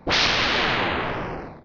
This sound is suitable to mix in a fading tail of a commercial jingle
flanger, jingle, noise, phase, radio, tail